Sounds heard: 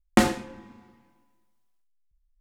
snare drum, drum, percussion, musical instrument, music